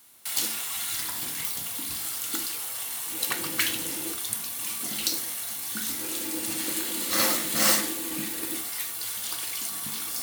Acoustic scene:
restroom